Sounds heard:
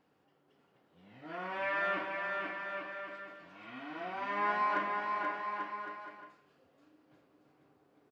livestock and farm animals and working animals, animal